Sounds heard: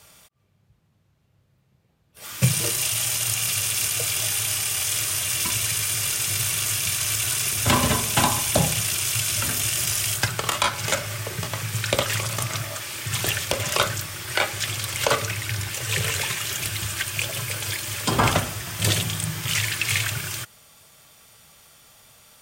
cutlery dishes, running water